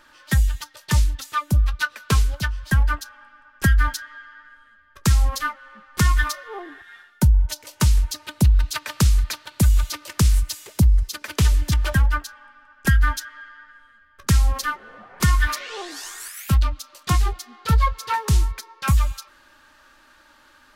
Flute mix
mix, flute, music